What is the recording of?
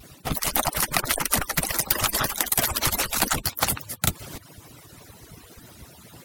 Short potpourris rustling sound made by stirring a bowl of it
rustle, potpourris, scrunch, crackle, crunch